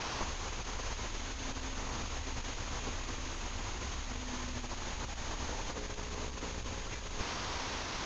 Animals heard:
Long-tailed Manakin, Tennessee Warbler